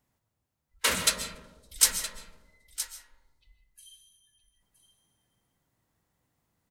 GATE: This is the result of closing a gate and put the lock clang, I found interesting because the sound can be appreciated that there is a modern gate oxide can even intuit the same.
I used ZOOM H4 HANDY RECORDER with built- in microphones.
I modified the original sound and added equalized and compression.